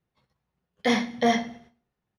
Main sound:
cough